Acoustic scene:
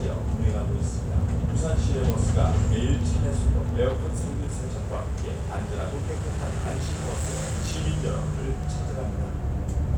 bus